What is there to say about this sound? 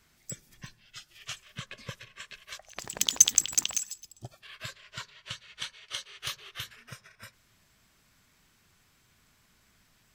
Old hound dog panting - then shakes off
This is an old hound dog wiggling on his back on the ground panting heavily. He does that dog shake thing mid way.
breathing, dog, panting, hound